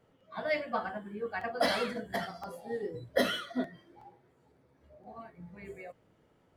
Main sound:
cough